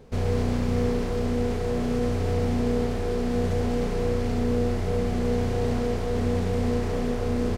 speed boat outboard int cabin high gear facing closed bow
boat, cabin, high, int, outboard, speed